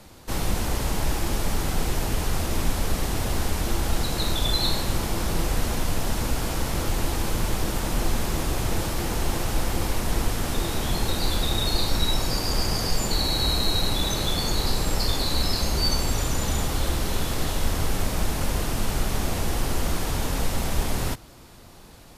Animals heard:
Ovenbird, Winter Wren